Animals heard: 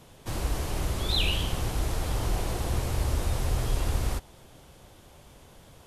Yellow-throated Vireo